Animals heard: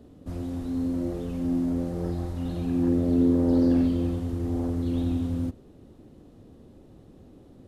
Red-eyed Vireo